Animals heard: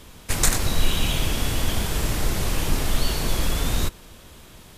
Black-and-white Warbler, Black-capped Chickadee, Eastern Wood pewee, Red-eyed Vireo